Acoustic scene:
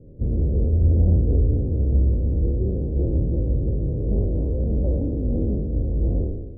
park